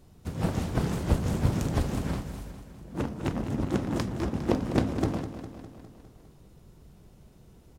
Processed whoosh recordings for you motion graphic, fight scenes... or when you just need a little whoosh to you sound design :) Add reverb if needed and it's ready to go.
If you use them you can send me a link.
Air, movement, rotation, whirl, Whoosh